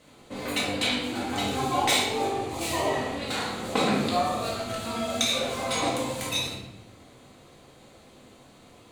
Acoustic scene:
restaurant